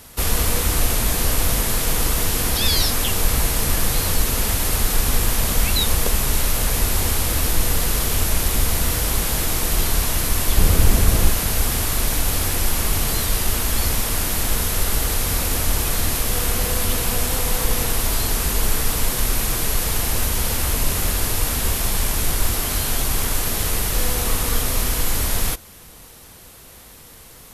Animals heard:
Hawaii Amakihi